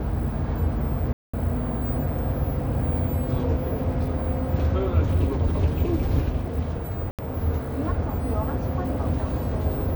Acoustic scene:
bus